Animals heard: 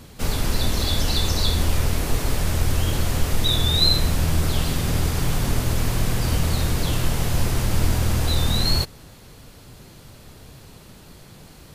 Blue-headed Vireo, Dark-eyed Junco, Eastern Wood pewee, Ovenbird